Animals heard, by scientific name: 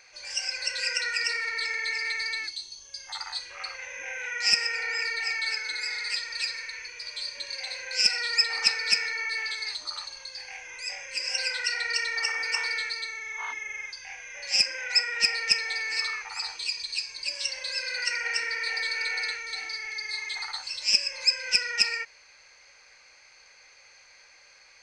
Boana raniceps, Dendropsophus minutus, Dendropsophus nanus, Leptodactylus labyrinthicus, Phyllomedusa sauvagii, Physalaemus albonotatus, Scinax fuscovarius